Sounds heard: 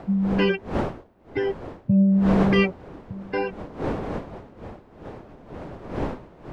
electric guitar, guitar, plucked string instrument, musical instrument, music